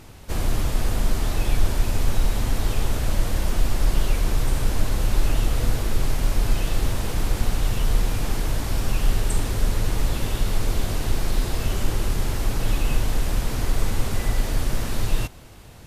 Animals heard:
Red-eyed Vireo